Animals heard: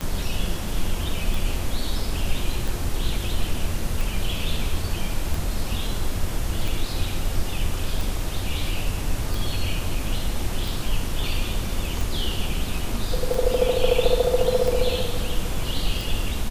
Red-eyed Vireo